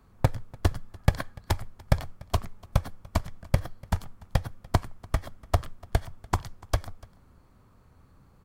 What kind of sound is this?
I was making a game and couldn't find any decent runner steps, so I recorded this using a Tissue pack and my fingers XD.
Hope some one else will enjoy this too.
steps, game, footsteps, runner, running, run